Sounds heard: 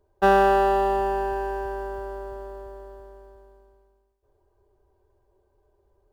acoustic guitar, guitar, plucked string instrument, musical instrument, music